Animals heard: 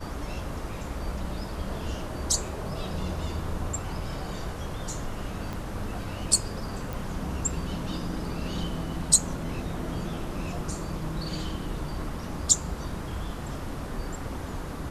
Rufous-capped Warbler